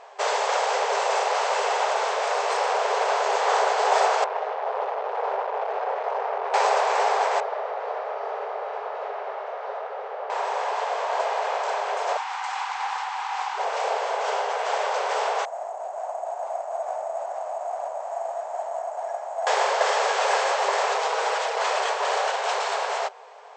Long sound of the passing train.Recorded in the vicinity of the train under the bridge. On top of the bridge, sounds of the city, cars and trams.